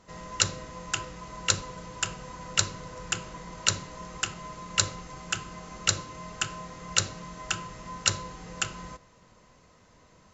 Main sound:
valve